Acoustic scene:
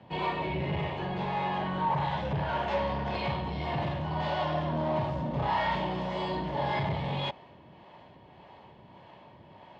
cafe